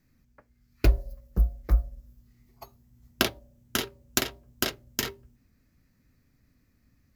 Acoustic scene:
kitchen